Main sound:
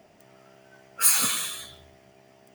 sigh